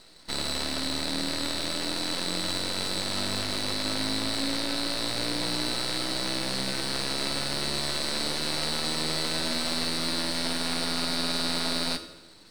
Small lumps of sounds that can be used for composing...anything